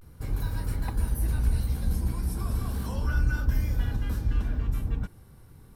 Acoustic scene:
car